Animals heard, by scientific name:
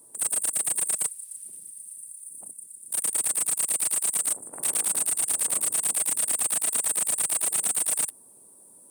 Tettigonia viridissima